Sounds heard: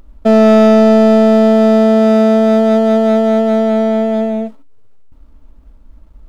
wind instrument and woodwind instrument, musical instrument, music